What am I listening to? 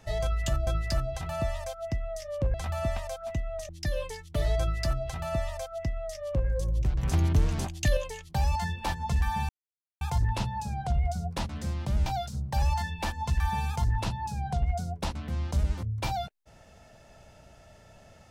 Fun music created with Soundtrack Pro
Music created with Soundtrack Pro. Do whatever you want with it!